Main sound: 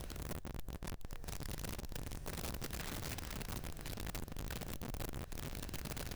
mosquito